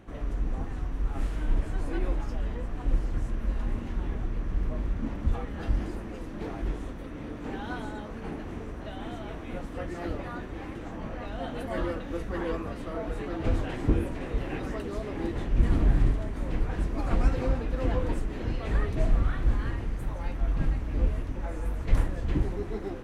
Subway Interior Chatter Amb 01
Subway interior car chatter, door closing signal